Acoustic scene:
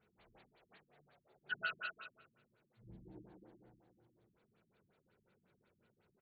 elevator